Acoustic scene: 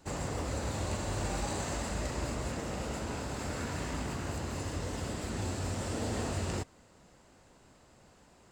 street